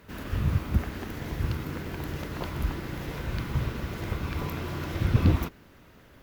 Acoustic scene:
residential area